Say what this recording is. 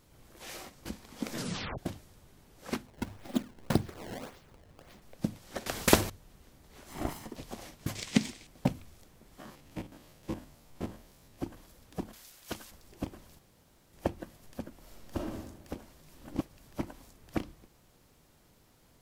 soil 15b darkshoes shuffle tap
Shuffling on soil: dark shoes. Recorded with a ZOOM H2 in a basement of a house: a wooden container placed on a carpet filled with soil. Normalized with Audacity.
footstep, step, steps, walk, walking